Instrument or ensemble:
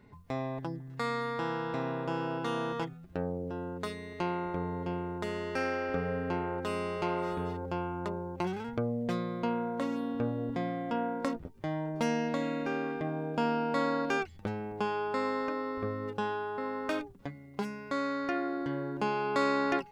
acoustic guitar